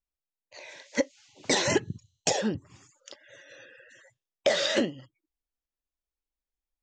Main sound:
cough